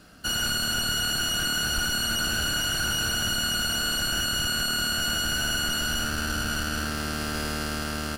Train Still On Synthetics Long Ride
crackle, ether, fx, noise, screech, soma, train